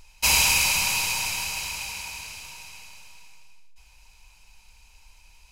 this series is about transition sfx, this is stacked sound effects made with xsynth,dex and amsynth, randomized in carla and layered with cymbal samples i recorded a long time ago
transition, woosh, cymbal, white, hit, sfx, crash